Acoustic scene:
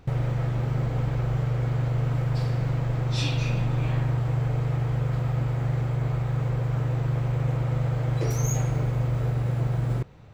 elevator